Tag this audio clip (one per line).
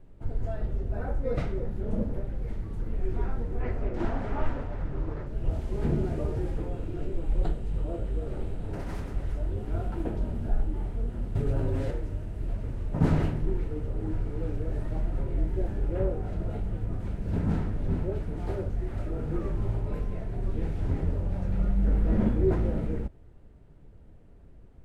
talking
people
chatting
market
buying